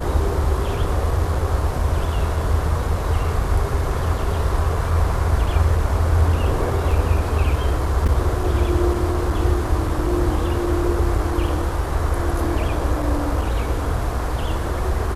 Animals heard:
Red-eyed Vireo